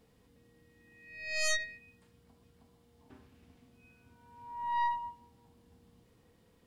PA microphone feedback (2)
This is the "cliche" sound of someone tapping on a public address microphone before speaking. This has a bit more feedback than (1)
I used an EV635 microphone hooked up to an amp. The PA speaker is positioned incorrectly behind the microphone, the volume is too loud, the EQ is off and the room is live - so there's a ringing or feedback.
I took the AKG condenser microphone out of the audio booth and brought it into the studio to record the amp set-up. Encoded with M-Audio Delta AP
feedback, microphone, noise, pa, tapping